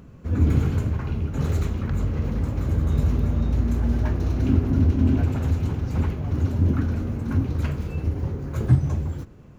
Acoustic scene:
bus